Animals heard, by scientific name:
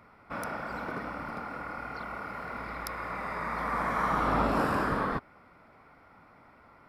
Gryllotalpa gryllotalpa